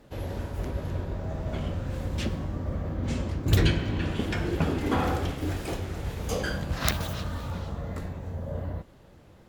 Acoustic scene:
elevator